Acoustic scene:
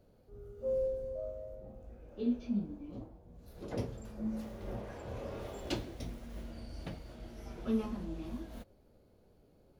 elevator